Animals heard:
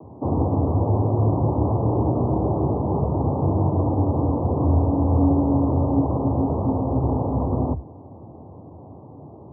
Ovenbird